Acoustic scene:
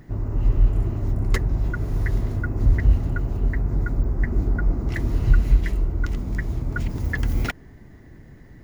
car